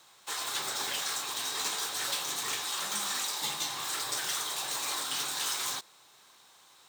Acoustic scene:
restroom